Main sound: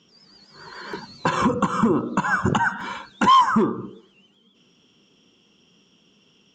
cough